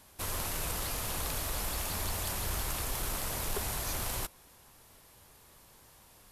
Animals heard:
Hawaii Amakihi